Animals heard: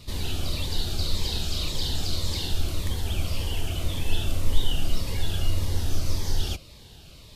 Chestnut-sided Warbler, Ovenbird, Red-eyed Vireo, Scarlet Tanager